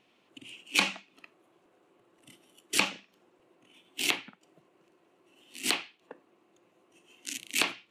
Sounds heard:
domestic sounds and home sounds